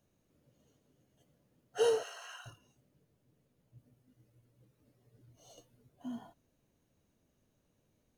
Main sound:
sigh